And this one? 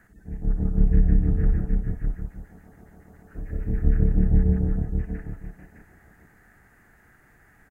Modified ejfortin's Nano_Blade_Loop to pan back to the left and have longer quiet sections.
engine, hum, loop, pan, reactor, throb, thrum, warpcore